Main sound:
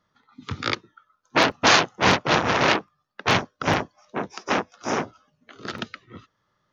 sniff